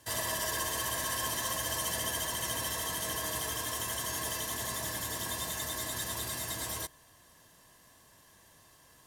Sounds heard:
sawing, tools